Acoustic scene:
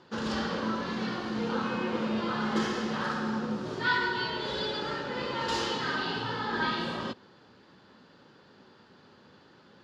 cafe